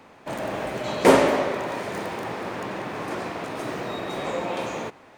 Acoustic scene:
subway station